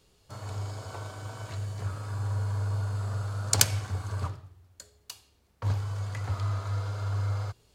Espresso machine
Recording: Tascam DR-1
machine, espresso